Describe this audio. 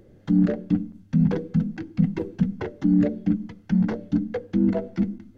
Zulu 70 D BUBBLE 01
Reggae rasta Roots